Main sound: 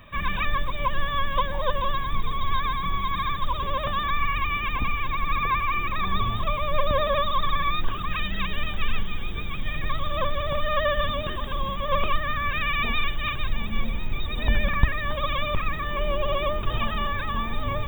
mosquito